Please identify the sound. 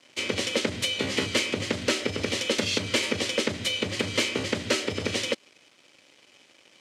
rotor pt1
drum-loop rework with vst slicex (pitch,effect,mastering) and soundforge 7 for edition of final sample
beat, beats, break, breakbeat, breakbeats, breaks, drum, drumbeat, drum-loop, drumloop, drums, jungle, junglebeat, loop, quantized, snare